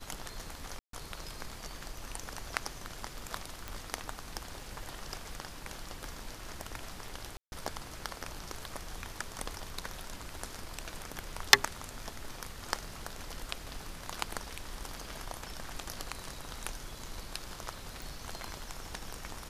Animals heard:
Winter Wren